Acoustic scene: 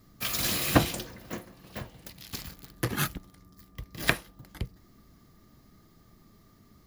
kitchen